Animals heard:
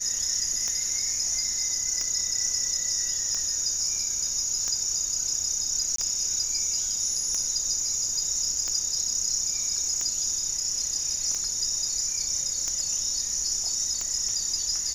Amazonian Trogon, Black-faced Antthrush, Buff-breasted Wren, Goeldi's Antbird, Gray-fronted Dove, Rufous-fronted Antthrush, Spot-winged Antshrike